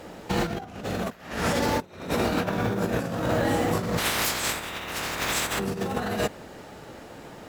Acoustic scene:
cafe